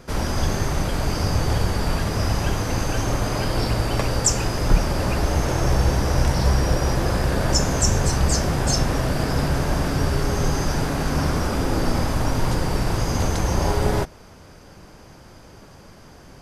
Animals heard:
Rufous-capped Warbler